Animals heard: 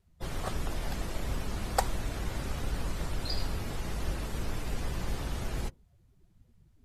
Yellow-bellied Flycatcher